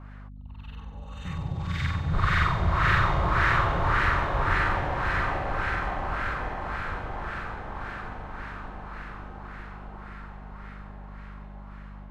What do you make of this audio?
digifishmusic Eastern Whipbird 4X Slower airdigitize-rwrk
remix of "Eastern Whipbird 4X Slower" added by digifishmusic.
slow down, edit, delay, filter, digital reverb
robot, illbient, sky, space, soundtrack, air, score, ambience, effect, ambient, digital, sinister, reverb, abstract, sci-fi, soundesign, pad, cyborg, processed, crash, remix, electro, scary, astral, delay, fx, bird, film, alien, atmosphere